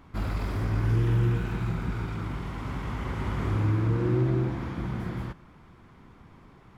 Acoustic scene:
street